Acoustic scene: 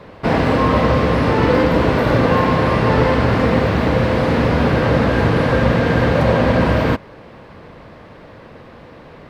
subway station